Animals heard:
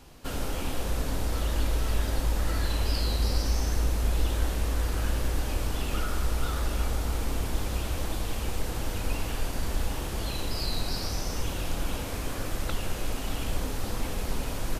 American Crow, Black-throated Blue Warbler, Red-eyed Vireo